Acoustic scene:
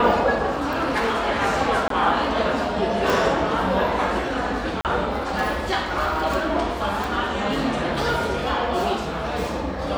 crowded indoor